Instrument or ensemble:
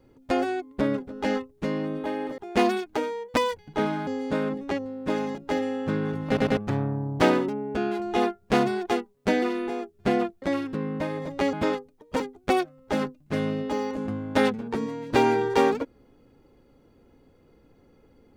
acoustic guitar